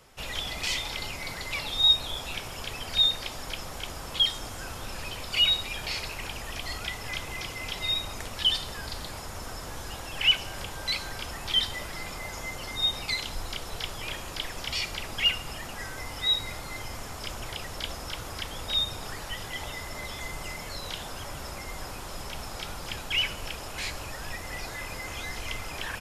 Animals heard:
Gray-backed Camaroptera, Sulphur-breasted Bushshrike